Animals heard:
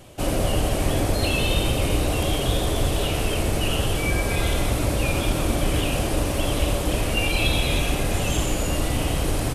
American Robin, Wood Thrush